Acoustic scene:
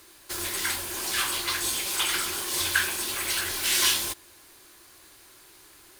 restroom